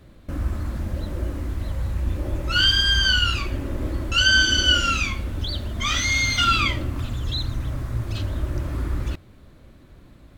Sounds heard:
bird, wild animals, animal